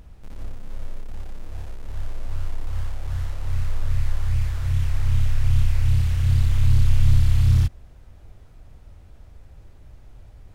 long sweep up fx 2
long sweep up fx usefull for film music or sound design. Made with the synth Massive, processed in ableton live.
Enjoy my little fellows
ambient, atmosphere, effect, electronic, fx, long, noise, pad, sci-fi, sfx, sound-design, strange, sweep, synth, tension, up, uplifter, white